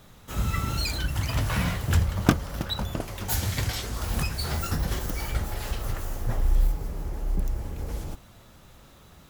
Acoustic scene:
bus